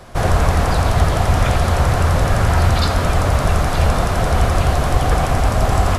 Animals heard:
Red-winged Blackbird